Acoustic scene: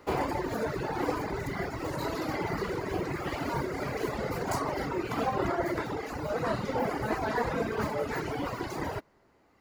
subway station